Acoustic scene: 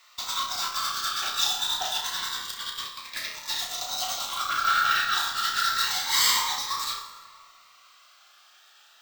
restroom